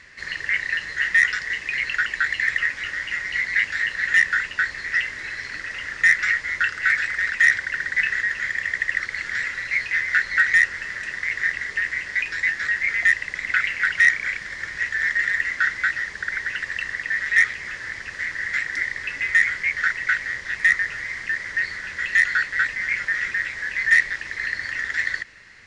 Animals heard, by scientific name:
Boana bischoffi, Boana leptolineata, Leptodactylus latrans, Sphaenorhynchus surdus